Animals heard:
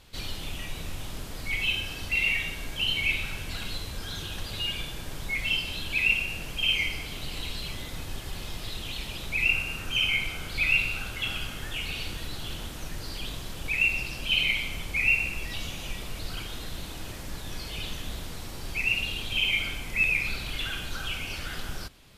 American Crow, American Robin, Eastern Kingbird, Hermit Thrush, Mallard, Red-eyed Vireo